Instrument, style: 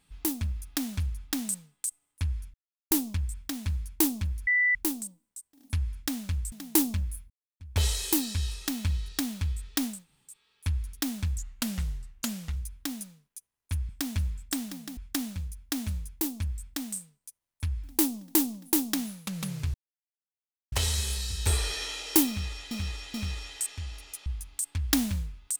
drum kit, neworleans